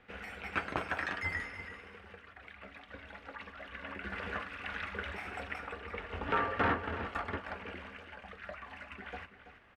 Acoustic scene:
kitchen